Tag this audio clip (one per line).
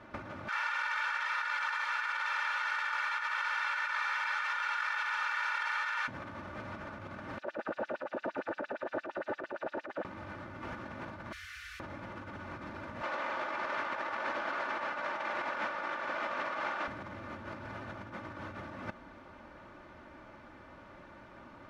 ambient
England
field-recording
Frome
natural-soundscape
nature
river
Somerset
UK
water
weir